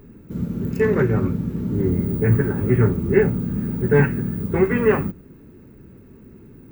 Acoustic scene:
car